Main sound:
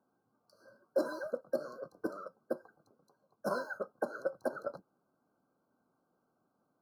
cough